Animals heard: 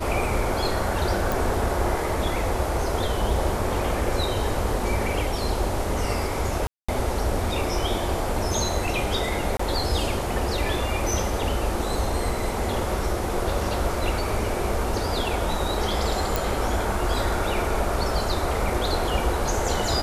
Gray Catbird